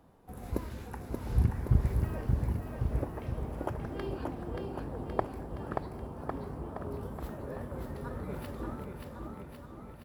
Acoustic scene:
park